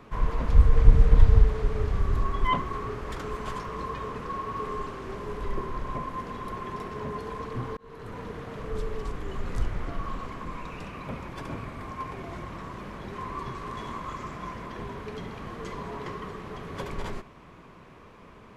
20071225-ramsgate-harbour
Christmas Day 2007 in Ramsgate Harbour. The weather was cold and misty with a bit of wind. The result is an eerie sound as the wind rattles the rigging of the yachts, enhanced by a couple of birds flying across the harbour making mournful squawks.
birds, boats, harbour, ramsgate